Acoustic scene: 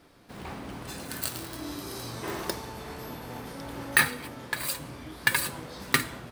restaurant